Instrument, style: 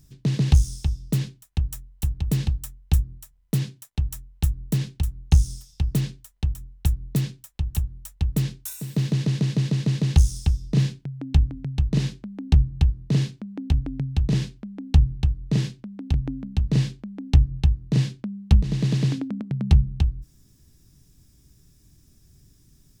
drum kit, rock